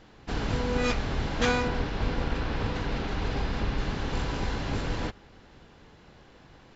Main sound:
slide rail